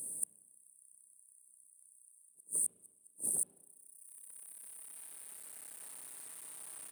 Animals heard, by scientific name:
Tettigonia caudata